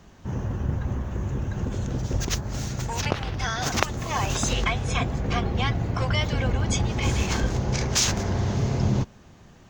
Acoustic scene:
car